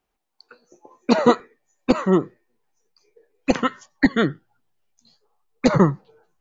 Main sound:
cough